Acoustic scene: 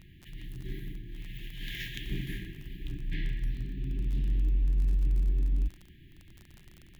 elevator